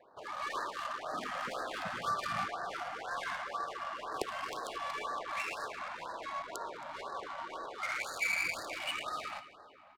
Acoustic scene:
residential area